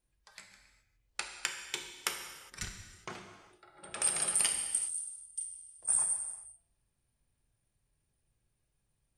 You unlock a chain and pull it off something - a sound effect for an online game I and my nine-year-old brother made:
chain, chains, clatter, clink, jingle, jingling, key, keychain, links, lock-pick, loose, metal, release, tinkle, unchain, unlock